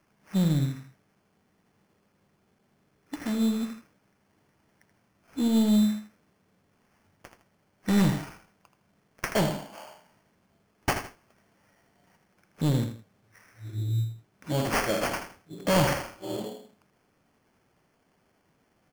Mindy Sounds
A woman makes several non-verbal sounds for the following emotions, curiosity, disgust, confusion. concern
Recorded for a short film using a Zoom in a small sound treated room, slight flutter echo.
noises, woman